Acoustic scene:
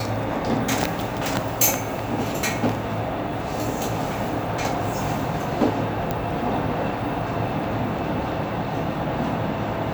elevator